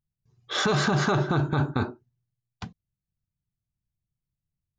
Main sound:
laughter